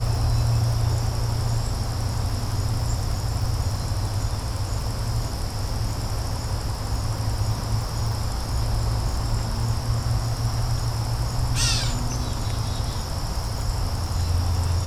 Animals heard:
Black-capped Chickadee, Gray Catbird